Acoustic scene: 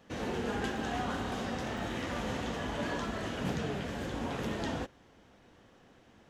crowded indoor